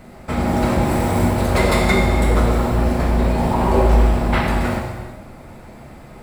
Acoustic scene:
restaurant